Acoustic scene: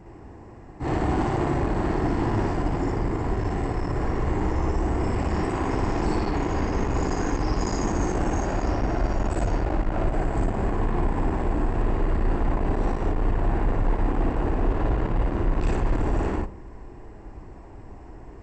street